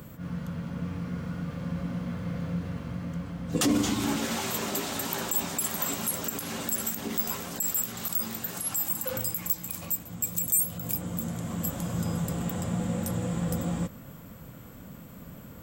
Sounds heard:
keychain, toilet flushing